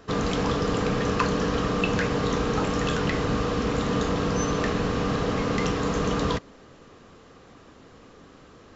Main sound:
pump